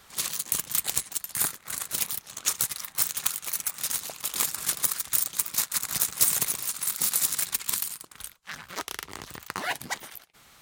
Purse - rummaging for change and zipping up.
change, close, coins, drop, jingle, open, purse, rummage, rustle, shake, zip, zipper